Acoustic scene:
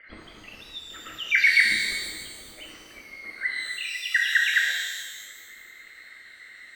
park